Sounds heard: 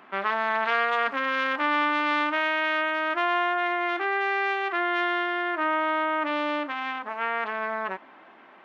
trumpet, brass instrument, musical instrument, music